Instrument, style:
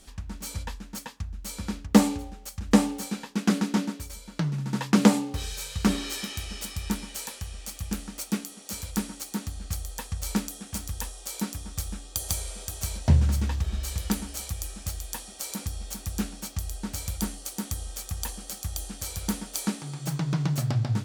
drum kit, jazz